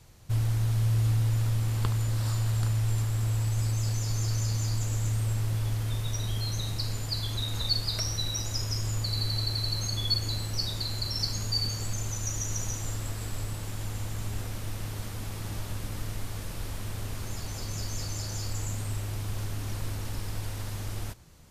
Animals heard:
Blackburnian Warbler, Golden-crowned Kinglet, Winter Wren